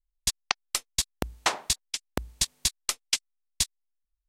static-like percussive drum sounds
drum, fx, hat, percussion, pick, sharp, static